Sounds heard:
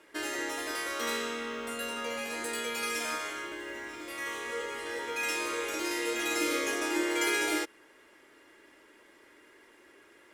harp, musical instrument, music